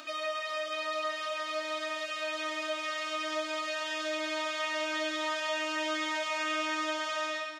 Spook Orchestra [Instrument]